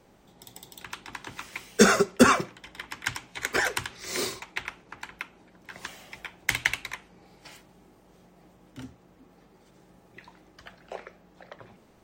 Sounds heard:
keyboard typing